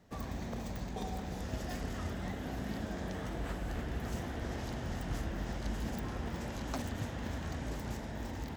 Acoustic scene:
street